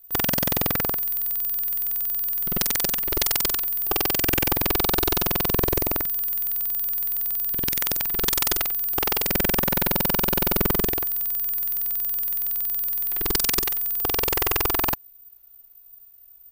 Headphone users please turn your volume down! The sound you get is a random screen capture of a short e-mail message. Imported raw into audacity.